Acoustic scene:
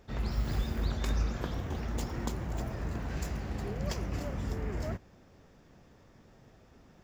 park